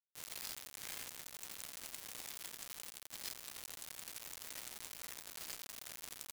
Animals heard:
American Crow, Eastern Phoebe, Red-bellied Woodpecker